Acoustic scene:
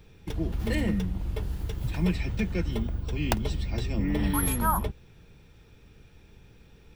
car